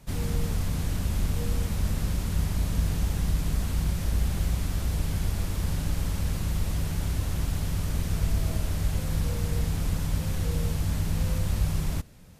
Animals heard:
Mourning Dove